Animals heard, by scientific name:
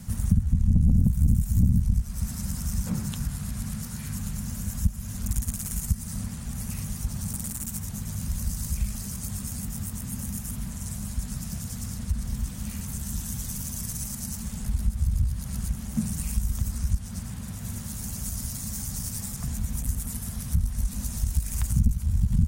Pseudochorthippus parallelus